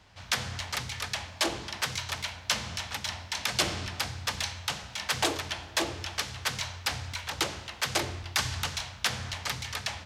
Action Percussion Ensemble Inspired from The Video Game "Tom Clancy's The Division".